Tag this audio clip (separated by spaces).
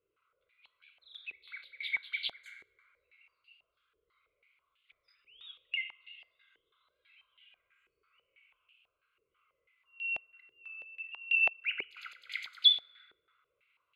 bird birdsong field-recording forest nature nightingale spring